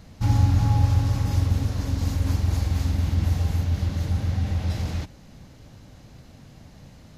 A freight train passing a railroad crossing on a local highway. Whistle and crossing gate sounds can be heard, too.